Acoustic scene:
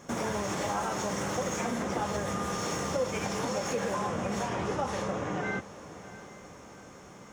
subway